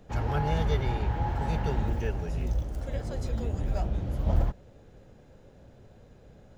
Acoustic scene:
car